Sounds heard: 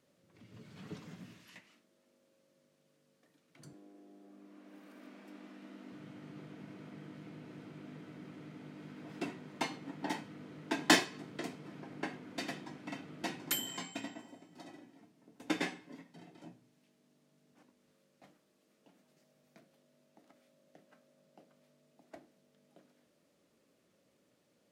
cutlery dishes, footsteps, microwave, wardrobe drawer open close